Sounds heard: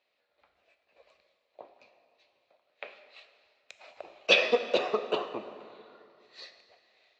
footsteps